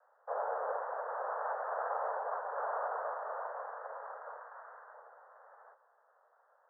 Strong winds sound effect
A blizzard/windy sound effect
Windy, Sea, Blizzard